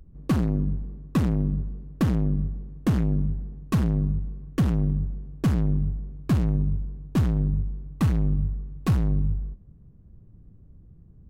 A set of 64 distorted kicks with gradually lowered equalizer frequency. Finaly the kicks are processed through a reverb. The kick is only generated with SonicCharge MicroTonic. Good for oldskool hardstyle, nustyle hardstyle, jumpstyle and hardcore.